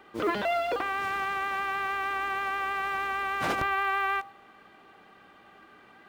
Ah Gee..... These are random samples I recorder and am such a lazy I don't want to sort them out....
1 - Could be my Modified Boss DS-1 Distortion Pedal (I call it the Violent DS - 1) (w/ 3 extra Capacitors and a transistor or two) Going throught it is a Boss DR 550
2 - A yamaha Portasound PSS - 270 which I cut The FM Synth Traces too Via Switch (that was a pain in my ass also!)
3 - A very Scary leap frog kids toy named professor quigly.
4 - A speak and math.......
5 - Sum yamaha thingy I don't know I just call it my Raver Machine...... It looks kinda like a cool t.v.
circuit-bent, ambeint, slightly-messed-with, glitch, static-crush, noise, circuits, electro